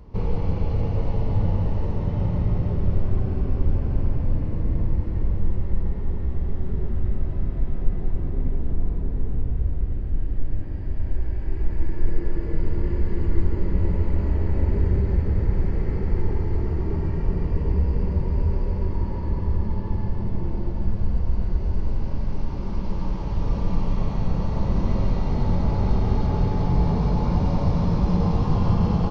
Drone DarkEmptiness
A huge, dark, airy drone with lots of slowly churning movement to it. Made with Native Instruments' Metaphysical Function.
Note: you may hear squeaking sounds or other artifacts in the compressed online preview. The file you download will not have these issues.
rumble, low, huge, ominous, deep, drone, suspense, thriller, big, horror, scary, dark